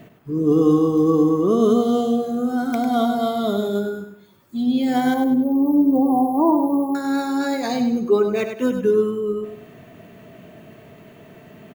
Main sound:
sigh